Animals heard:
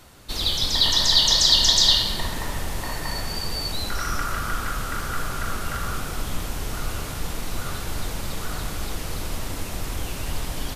American Crow, Black-throated Green Warbler, Ovenbird, Scarlet Tanager, Yellow-bellied Sapsucker